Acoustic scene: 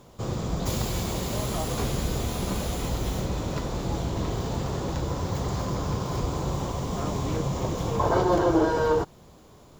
subway